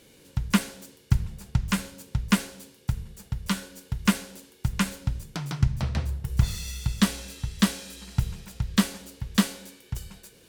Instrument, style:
drum kit, rock